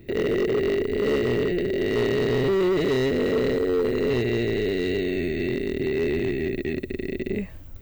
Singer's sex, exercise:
female, arpeggios